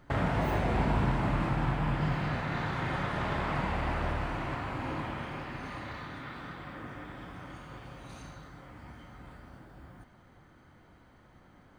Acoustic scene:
street